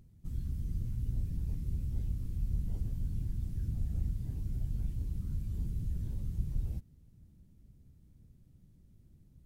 My spaceship interior with far noise like aliens speaking (?)
Created with Audacity.
space, spaceship